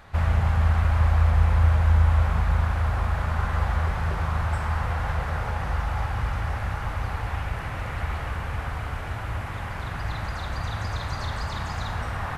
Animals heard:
Ovenbird